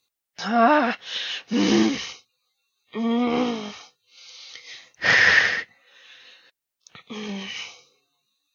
voice of user AS026857